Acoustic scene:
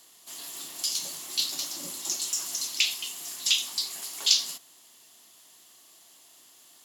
restroom